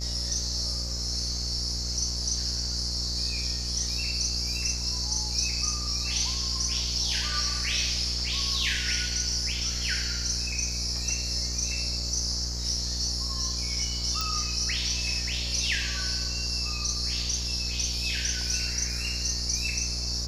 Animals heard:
Cinereous Mourner, Dusky-capped Greenlet, Hauxwell's Thrush, Plumbeous Pigeon, Screaming Piha, unidentified bird